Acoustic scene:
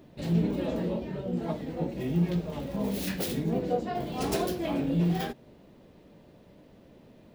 crowded indoor